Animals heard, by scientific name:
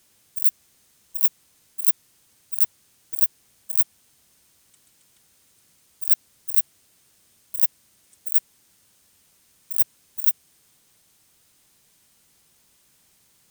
Tessellana orina